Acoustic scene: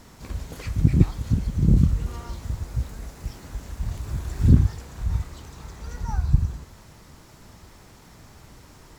park